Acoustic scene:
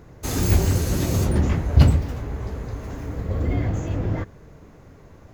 bus